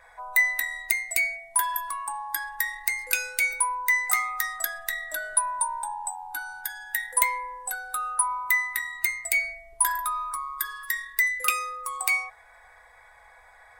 hilltop tea musicbox
Two cycles of music box melody. That music box came to me in a decorative Hilltop tea can.
Recorded by Sony Xperia C5305.